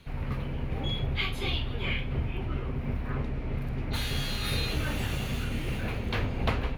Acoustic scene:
bus